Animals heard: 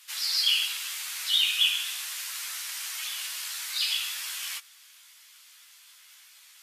Red-eyed Vireo